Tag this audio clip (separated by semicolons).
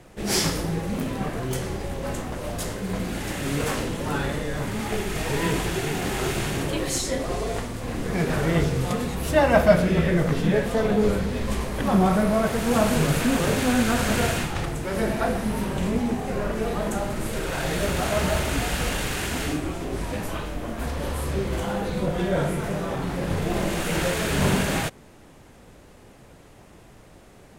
tailor; people; morocco; field-recording; street; voice